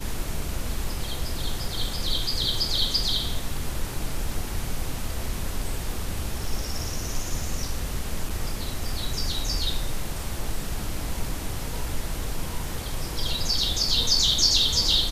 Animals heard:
Northern Parula, Ovenbird